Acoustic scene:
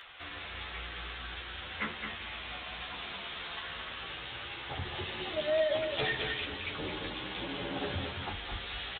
kitchen